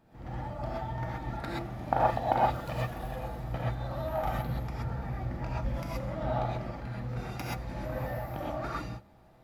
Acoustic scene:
park